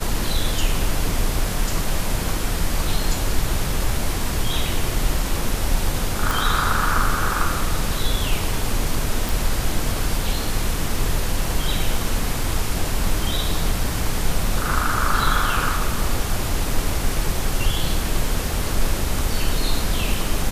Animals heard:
Blue-headed Vireo, Hairy Woodpecker